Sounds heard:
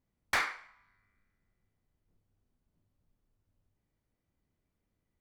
clapping, hands